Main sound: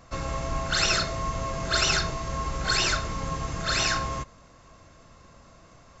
slide rail